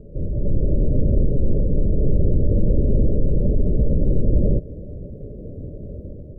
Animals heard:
Eastern Wood pewee, Ovenbird, Red-eyed Vireo